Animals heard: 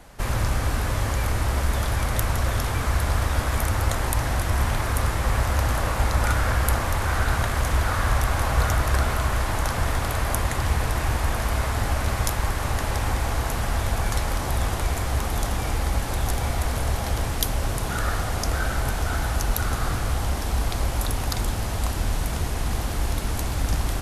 American Crow, Northern Cardinal